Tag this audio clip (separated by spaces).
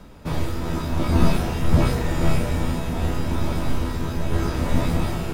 drone effect noise reaktor electronic soundscape